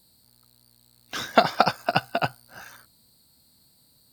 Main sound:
laughter